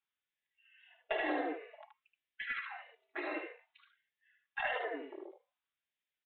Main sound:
throat clearing